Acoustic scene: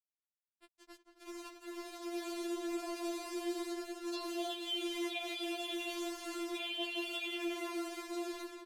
elevator